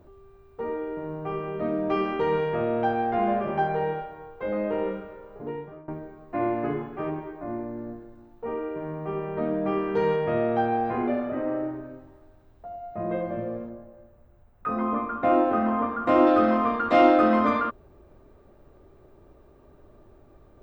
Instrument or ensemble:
solo piano